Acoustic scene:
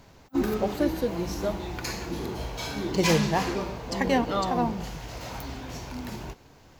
restaurant